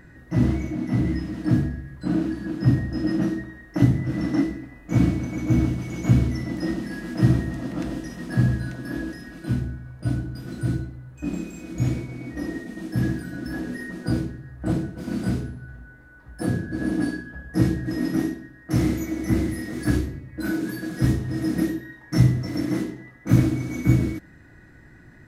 Schuetzenfest Kapelle
tzenfest, tzen, traditionell, German, shooting, Sch, Fest, match, traditional, scoring, deutsch, Blaskapelle, spree